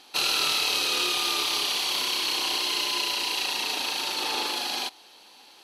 Belt grinder - Arboga - Off
Arboga belt grinder turned off.